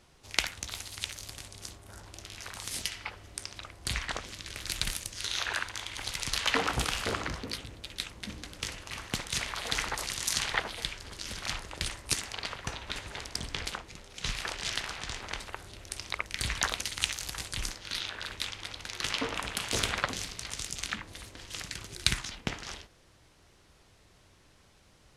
cauliflower compilation2
The cauliflower samples from the vegetable store sample pack were compiled in a one minute arrangement. Some pitch-alterations (mainly lowering randomly per track) were added in busses for the broader sounds. Furthermore a reverb to juicy it up.
vegetable, raunched, filth, processed, debris, dirth, horror, water